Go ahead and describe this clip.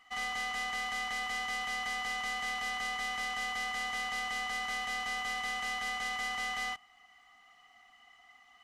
This is the digital Belgian railroad crossing alarm sound.
The Belgian railroad company Infrabel replaced all the mechanical bells at railroad crossings with a pulsating digital sound that they claim to be more efficient and safe then the previous analog bell sound. Infrabel made this recording available online as part of a media campaign about the replacement.
infrabel, unidirectional, barrier, crossing, belgium, sign, electronic, nmbs, train, railroad, sncf, pulse, digital